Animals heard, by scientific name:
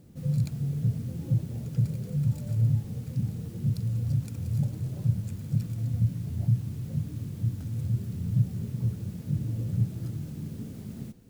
Eumodicogryllus bordigalensis